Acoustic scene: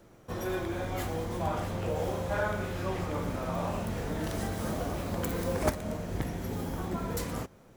subway station